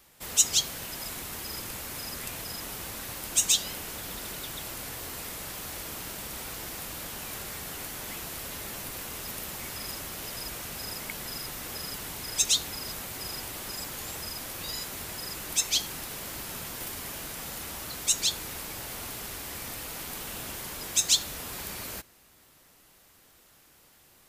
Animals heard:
Yellow-spotted Bush Sparrow